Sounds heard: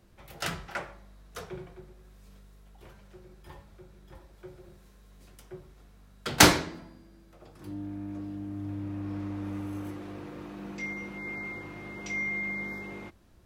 cutlery dishes, microwave, phone ringing